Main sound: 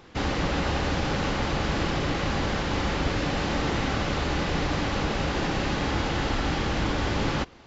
fan